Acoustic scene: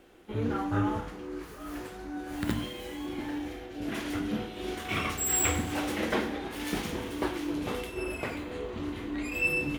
crowded indoor